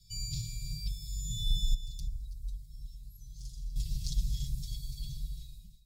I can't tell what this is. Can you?
AVELINE Elodie 2013 2014 son1.Ascenseur
//////// Recording with using of Audacity (Time: 06,906sec)
Effect : normalize (-0,5 dB)
Effect : noise reduction (48 dB) (frequency smoothing : 220 HZ)
Effect : treble (-1,2 dB)
//////// Typologie: Itération complexe (V’’)
(début en tant que Itération variée (V’’)
////// Morphologie:
- Masse : sons cannelés
- timbre harmonique : froid, strident, profond
- Grain : rugueux
- Allure : stable, pas de vibrato
- Dynamique : attaque abrupte aiguë
Profil mélodique : variation scalaire
Profil de masse / calibre : son couplé à du bruit